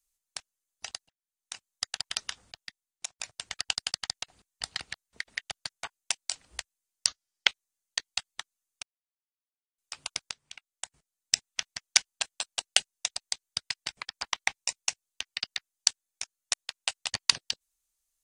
Sound of "clicks", made using a playstation 2 joystick, recorded with a very simple microphone and edited to be cleaner.
button, buttons, click, clicks, joystick, playstation, press, pressing, ps2